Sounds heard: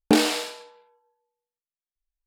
snare drum, drum, percussion, musical instrument, music